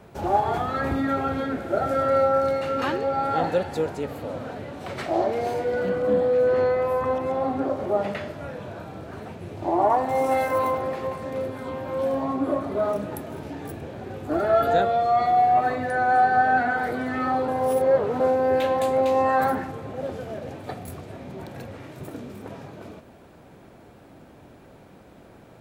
Muezzin Marrakech 1
Muezzin in Marrakech calling for prayer
Atmosphere, el, Fna, Jamaa, Marokko, Marrakech, Public, Travel